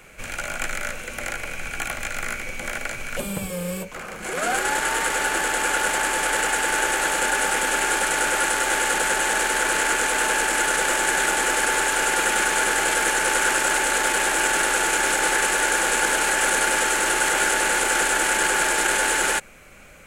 The sound of a working Sharp Viewcam VL-E760U Video8 Camcorder.
Recorded with Zoom H6.
8mm, 90s, button, cassette, click, digital, DV, eject, electric, fast, forward, heads, Hi8, loading, machine, mechanical, minidv, noise, pause, player, recorder, rewind, sony, stop, tape, television, TV, VCR, Video8